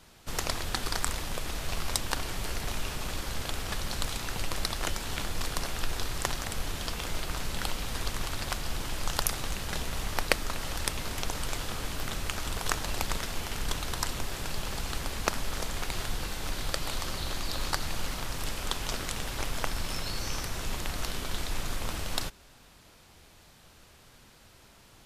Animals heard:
Black-throated Green Warbler, Ovenbird